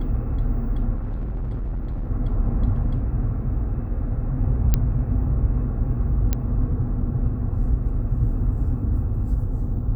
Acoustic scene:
car